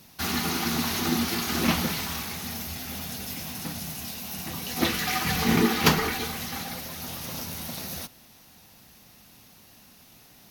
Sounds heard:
running water, toilet flushing